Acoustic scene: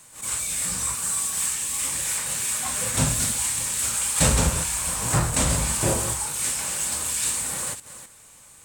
kitchen